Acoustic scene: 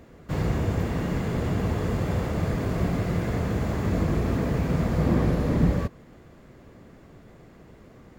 subway